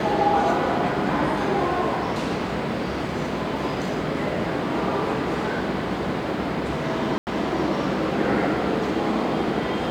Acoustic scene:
subway station